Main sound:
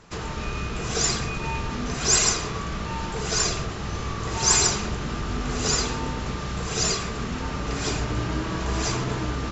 slide rail